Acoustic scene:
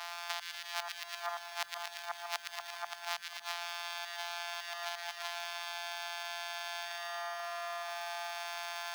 restroom